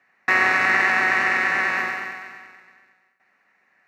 PPG 011 Dissonant Organ Chord C1
This sample is part of the "PPG
MULTISAMPLE 011 Dissonant Organ Chord" sample pack. It is a dissonant
chord with both low and high frequency pitches suitable for
experimental music. In the sample pack there are 16 samples evenly
spread across 5 octaves (C1 till C6). The note in the sample name (C, E
or G#) does not indicate the pitch of the sound but the key on my
keyboard. The sound was created on the PPG VSTi. After that normalising and fades where applied within Cubase SX.
chord, multisample, dissonant, ppg